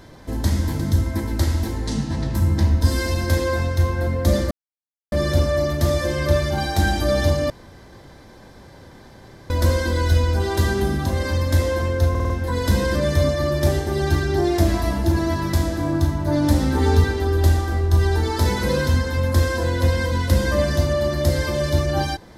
13092014 gronów digital piano
Fieldrecording made during field pilot reseach (Moving modernization
project conducted in the Department of Ethnology and Cultural
Anthropology at Adam Mickiewicz University in Poznan by Agata Stanisz and Waldemar Kuligowski). The pice of music played by an informant. The music player was a grandson who had came to Gronów to play during his granfather birthday. Recordist: Adrianna Siebers. Editor: Agata Stanisz
digital-piano, player, birtday, w, fildrecording, music, village, gron, party